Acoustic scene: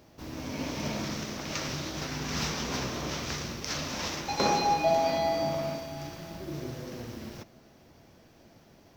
elevator